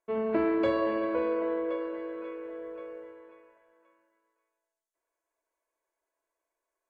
Major climbing sequence, part of Piano moods pack.
piano, calm, delay, mood, reverb, mellow, phrase